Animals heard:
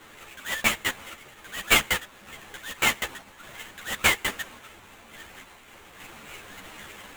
D'Arnaud's Barbet